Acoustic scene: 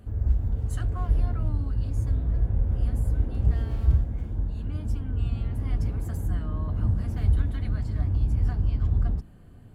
car